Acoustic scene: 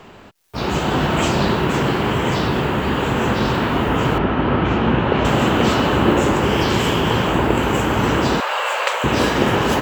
residential area